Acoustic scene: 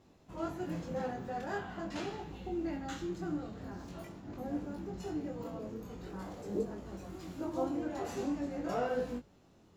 restaurant